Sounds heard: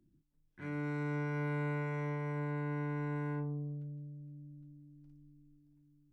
bowed string instrument, musical instrument, music